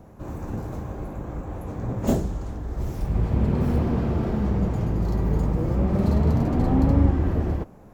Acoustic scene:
bus